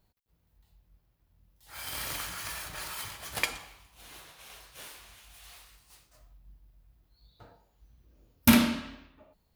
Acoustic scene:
restroom